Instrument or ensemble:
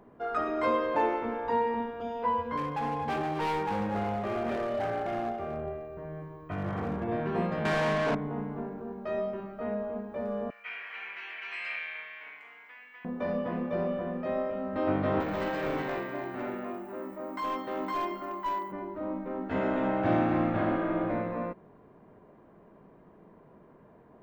solo piano